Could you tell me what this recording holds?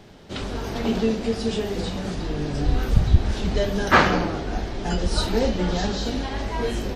marseille frioul ile restaurant
Recorded at the restaurant
island, restaurant, frioul, french, marseille, talk